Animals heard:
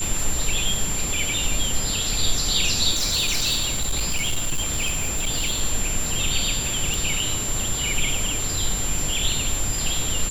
Ovenbird, Red-eyed Vireo